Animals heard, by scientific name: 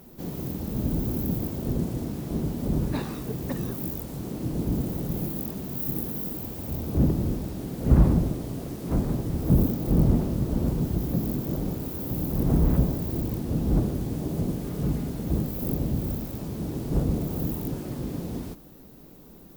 Platycleis iberica